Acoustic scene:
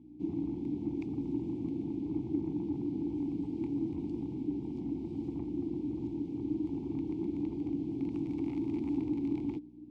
subway